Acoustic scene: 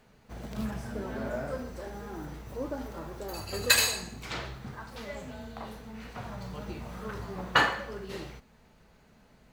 restaurant